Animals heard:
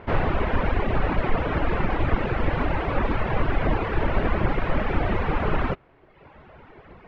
Golden-crowned Kinglet